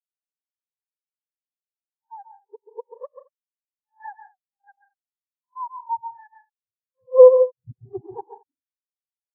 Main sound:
laughter